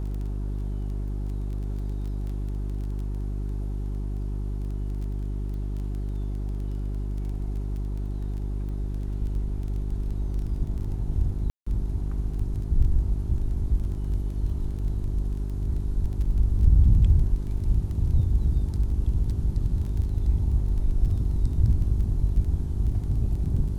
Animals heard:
Red-winged Blackbird